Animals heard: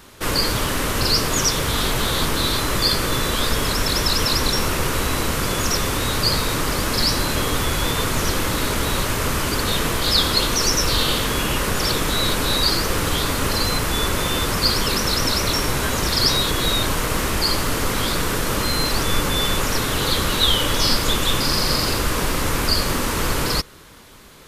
Dusky Flycatcher, Fox Sparrow, Green-tailed Towhee, MacGillivray's Warbler, Mountain Chickadee